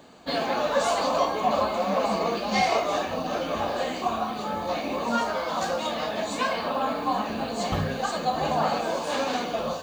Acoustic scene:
crowded indoor